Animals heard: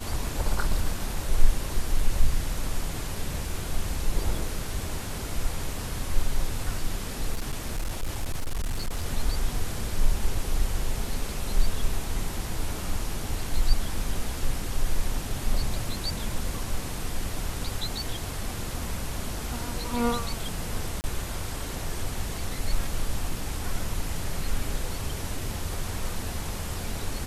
Quailfinch